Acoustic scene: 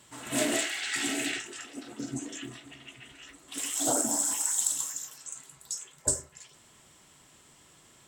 restroom